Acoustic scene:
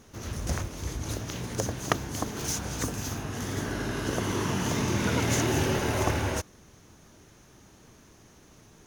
residential area